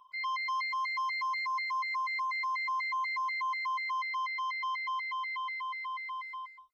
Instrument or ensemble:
oboe